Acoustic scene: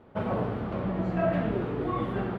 cafe